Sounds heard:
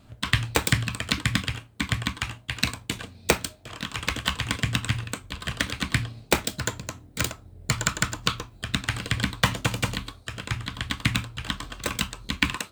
keyboard typing